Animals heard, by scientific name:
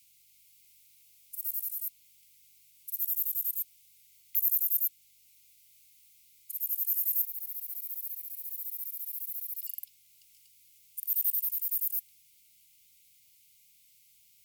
Sorapagus catalaunicus